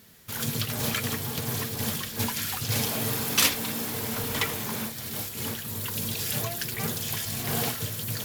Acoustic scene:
kitchen